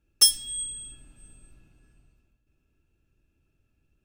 struck the back side of a metal teaspoon with another spoon, and let it ring.